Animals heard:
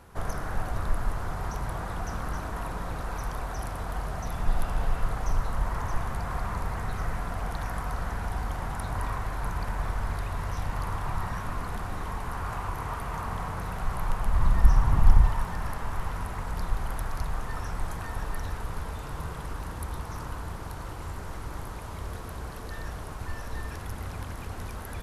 Blue Jay, Northern Cardinal, Swamp Sparrow